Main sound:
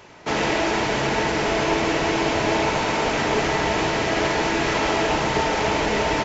fan